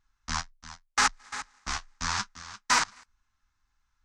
People....We've got a dance emergency...Recorded at 174.372bpm.
dance, synthesized